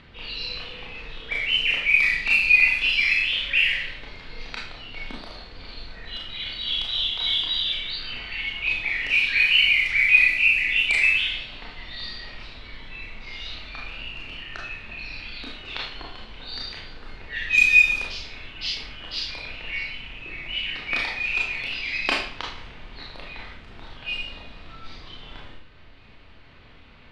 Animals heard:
Hawaii Amakihi, Iiwi, Red-billed Leiothrix